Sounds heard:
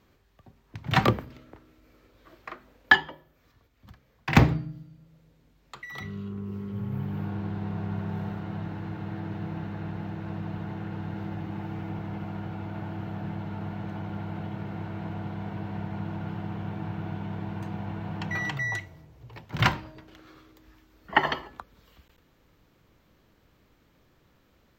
cutlery dishes, microwave